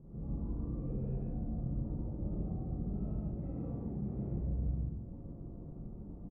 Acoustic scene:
bus